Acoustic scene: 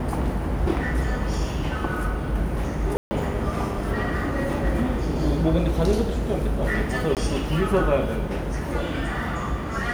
subway station